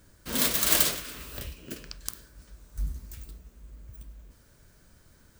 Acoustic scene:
elevator